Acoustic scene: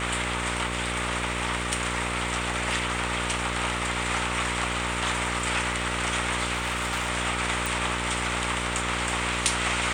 street